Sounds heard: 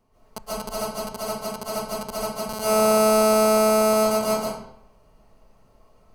telephone, alarm